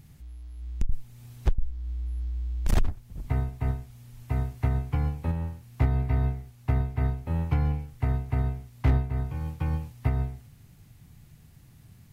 Diferentes ruidos electromagnéticos. Various electromagnetic noises.